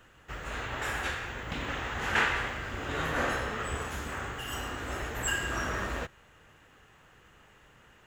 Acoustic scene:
restaurant